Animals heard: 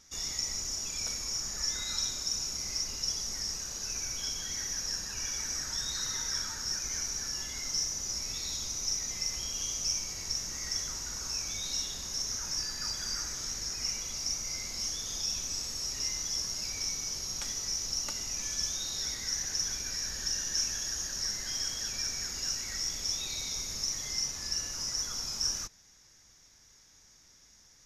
Buff-throated Woodcreeper, Hauxwell's Thrush, Piratic Flycatcher, Thrush-like Wren, unidentified bird